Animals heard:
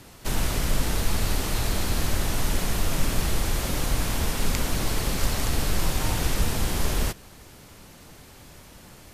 Dark-eyed Junco, Yellow-rumped Warbler